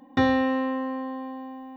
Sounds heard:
piano, keyboard (musical), musical instrument, music